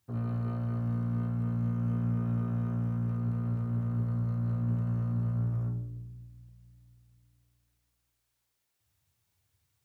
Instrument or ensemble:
contrabass